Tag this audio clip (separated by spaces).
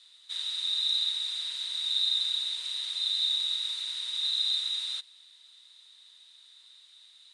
ambiance ambient atmos atmosphere background background-sound crickets field-recording film insects night soundscape